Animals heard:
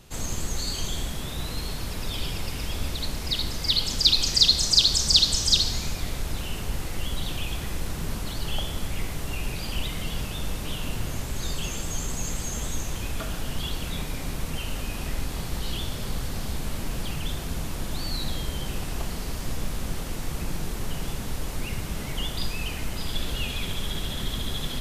American Robin, Black-and-white Warbler, Eastern Wood pewee, Hairy Woodpecker, Ovenbird, Red-eyed Vireo, Rose-breasted Grosbeak, Scarlet Tanager